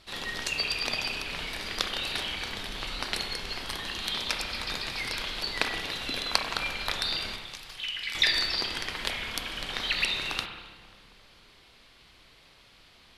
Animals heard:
Apapane, Iiwi, Omao